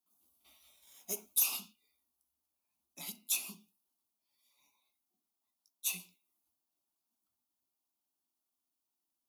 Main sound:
sneeze